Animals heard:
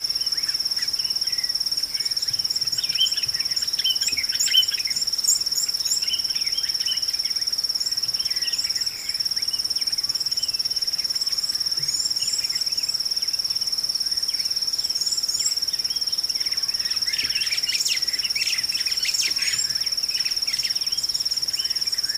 Common Bulbul, Red-cheeked Cordonbleu, White-browed Sparrow-Weaver